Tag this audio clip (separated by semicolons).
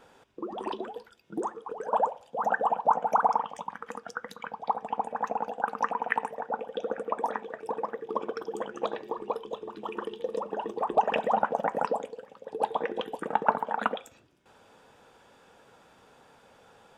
bubble; bubbling; liquid; splashing; straw; water